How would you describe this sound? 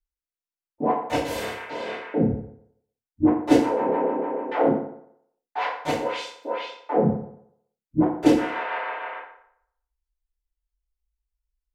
This is a synthesized bass loop I made using Ableton Live.